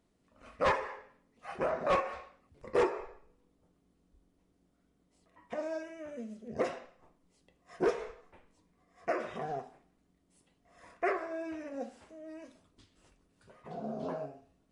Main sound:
dog bark